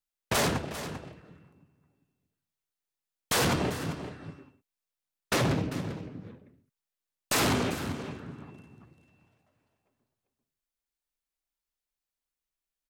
Mortar Shots
Explosive mortar shell shooting.
firing, war, gun, shoot, army, soldier, killing, shooter, military, live-fire, fire, attack, shooting, kill, weapon, first-person-shooter, technology, mortar, warfare, fps